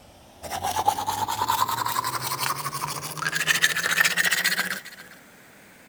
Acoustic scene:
restroom